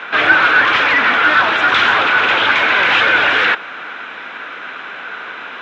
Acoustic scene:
park